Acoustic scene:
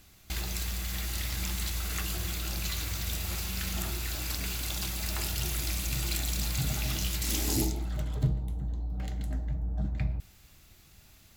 restroom